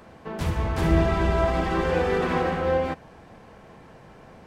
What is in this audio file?
Epic SoundtrackActionChase
This music clip can best be used as an action movie or gaming sequence. Very dramatic and intense. Was made with Music Maker Jam.